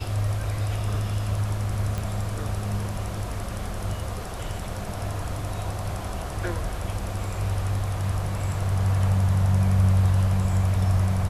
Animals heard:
Red-winged Blackbird